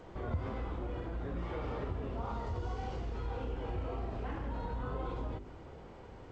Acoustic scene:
cafe